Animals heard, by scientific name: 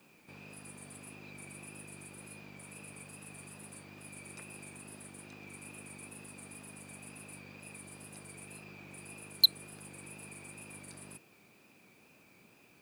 Eugryllodes pipiens